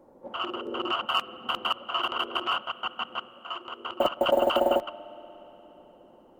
betaeight
Shufflings of static with throaty mid-lo bass purr